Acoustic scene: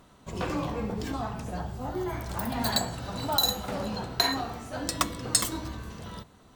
restaurant